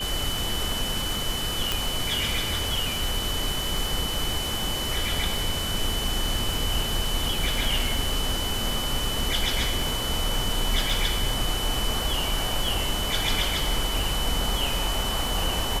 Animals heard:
American Robin, Steller's Jay